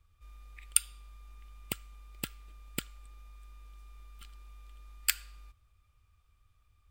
lighting me original zippo lighter